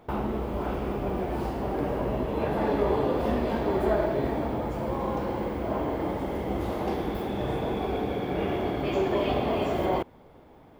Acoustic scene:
subway station